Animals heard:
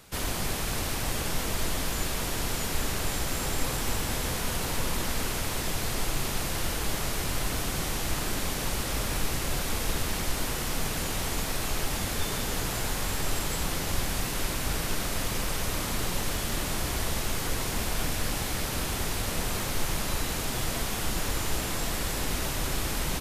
Golden-crowned Kinglet, Mountain Chickadee